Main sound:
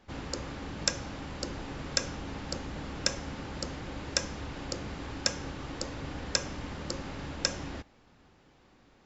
valve